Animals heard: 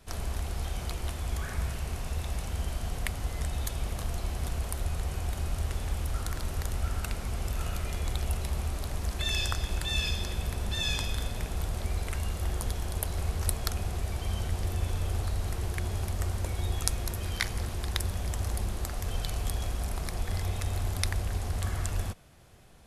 American Crow, Blue Jay, Red-bellied Woodpecker